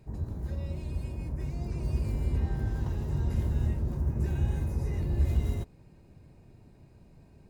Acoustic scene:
car